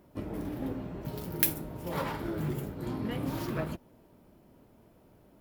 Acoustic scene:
cafe